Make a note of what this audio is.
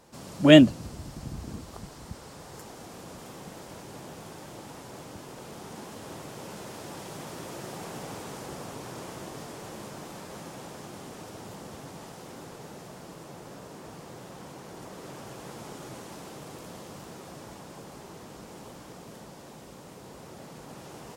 wind through trees.